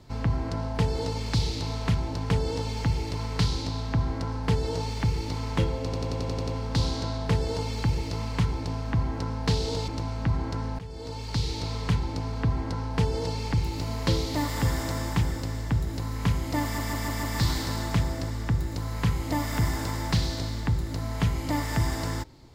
"Level2" Track loop
Synths:Ableton live,Slenth1,Bizune.